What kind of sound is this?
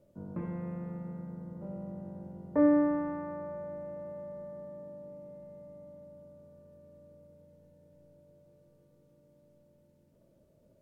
Melodic piano released as part of an EP.